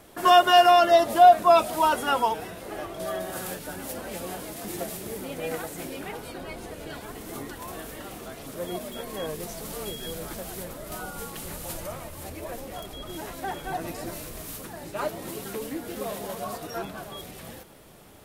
ambiance marche 4
A market place outside of Paris, voices of buyers,fruits and vegetable sellers, typical french athmosphere. Recorded with a zoom h2n.
France, french, language, market-place, Paris